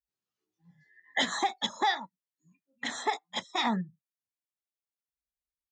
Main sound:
cough